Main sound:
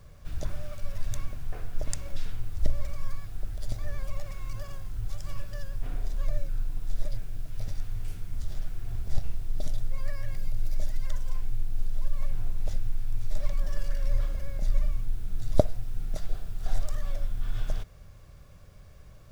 mosquito